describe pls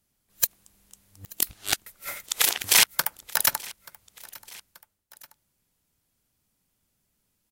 soundscape HD Laura
She is sure she used Andreas sound from Barcelona.